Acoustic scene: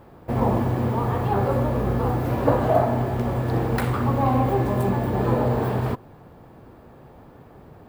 cafe